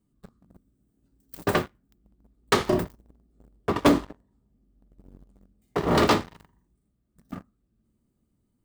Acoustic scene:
kitchen